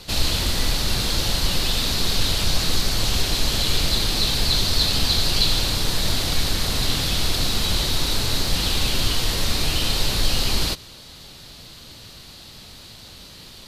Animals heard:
Ovenbird, Red-eyed Vireo